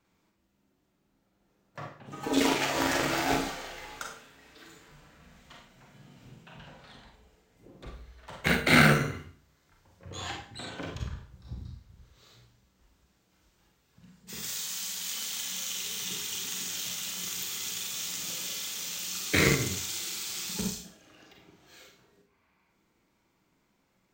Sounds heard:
door open close, light switch, running water, toilet flushing